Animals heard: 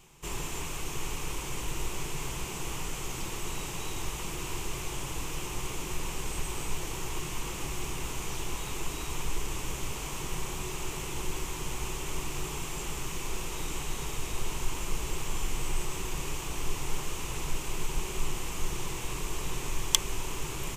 Golden-crowned Kinglet, Mountain Chickadee